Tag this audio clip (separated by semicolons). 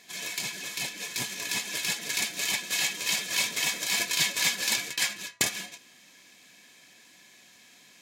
garbage; bottle; plastic; rubbish